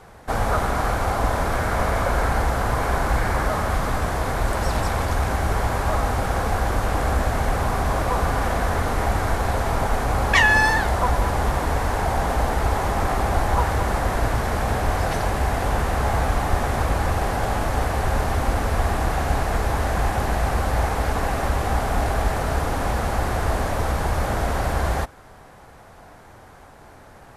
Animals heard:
Canada Goose, Wood Duck